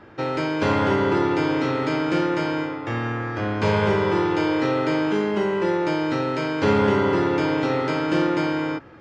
A loop I made and decided to post it. This is just the loop version. This loop was hand made (no library loops) on a program called Mixcraft.
awesomeness, cinematic, cool, loop